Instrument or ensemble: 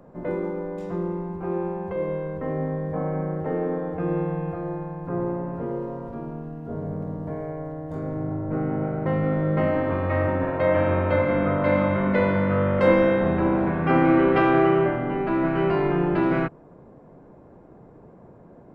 solo piano